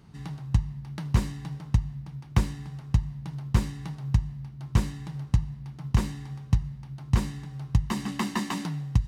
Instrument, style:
drum kit, rock